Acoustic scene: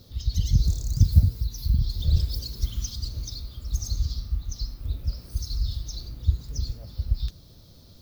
park